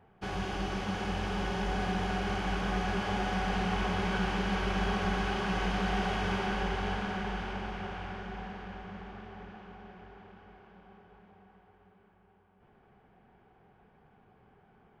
Result of a Tone2 Firebird session with several Reverbs.
dark, experimental, horror, noise, reverb